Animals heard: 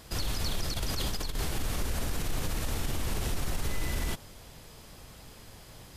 Hermit Thrush, Ovenbird